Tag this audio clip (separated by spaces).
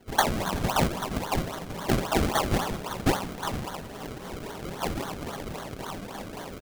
bowl flush old toilet water WC